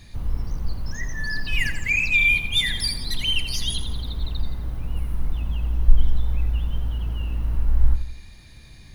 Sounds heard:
bird vocalization and bird call and bird song, bird, wild animals, animal